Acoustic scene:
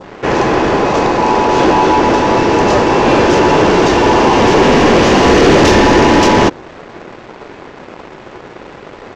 street